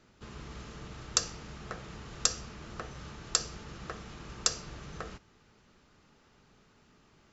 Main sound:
valve